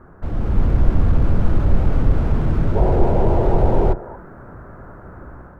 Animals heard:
Black-throated Green Warbler